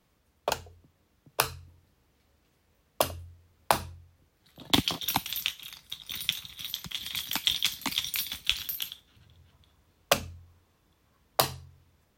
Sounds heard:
keychain, light switch